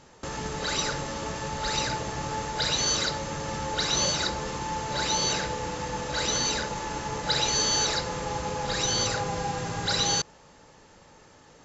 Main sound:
slide rail